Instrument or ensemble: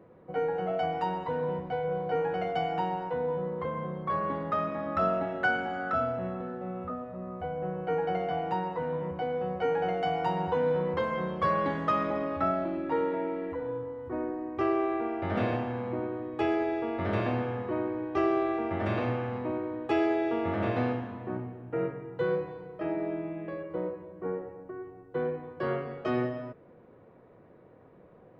solo piano